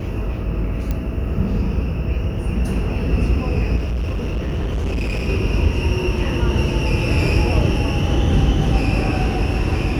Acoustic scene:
subway station